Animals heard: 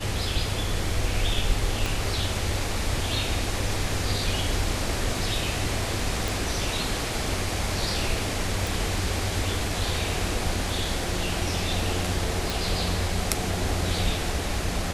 Red-eyed Vireo